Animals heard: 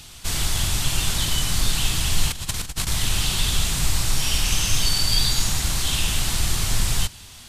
Black-throated Green Warbler, Red-eyed Vireo